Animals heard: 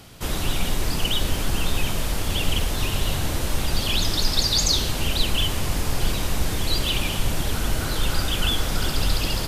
American Crow, Chestnut-sided Warbler, Chipping Sparrow, Red-eyed Vireo